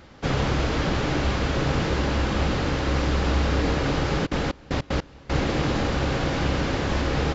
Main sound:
fan